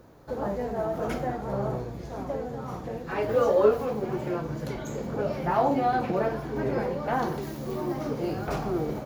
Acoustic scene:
crowded indoor